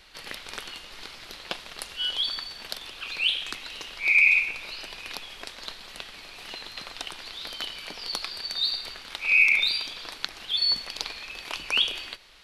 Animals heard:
Apapane, Iiwi, Omao